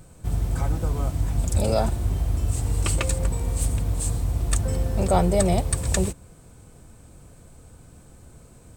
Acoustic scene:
car